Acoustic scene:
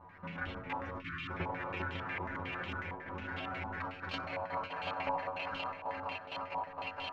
kitchen